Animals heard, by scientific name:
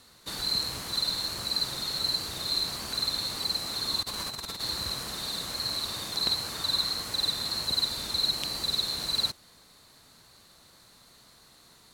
Gryllus campestris